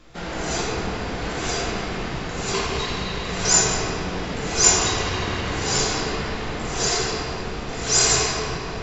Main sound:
slide rail